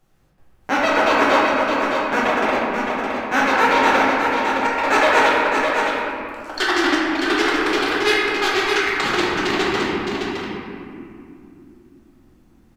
Swiping Glass
Touchscreen device + paper towel + rubbing alcohol = music. Recorded with a Zoom H2.